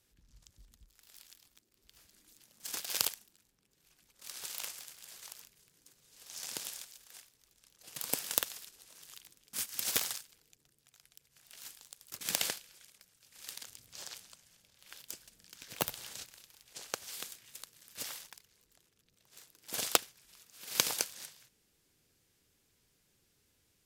Footsteps Slowly Branches
branches, foot, footstep, footsteps, nature-sound, slowly, Started, step, walk, walking